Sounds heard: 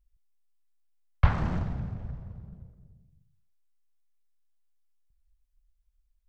explosion